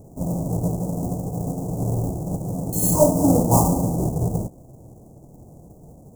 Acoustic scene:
elevator